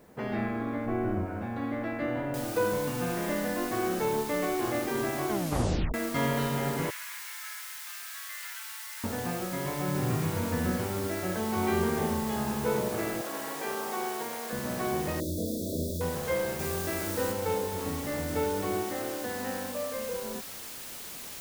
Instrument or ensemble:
solo piano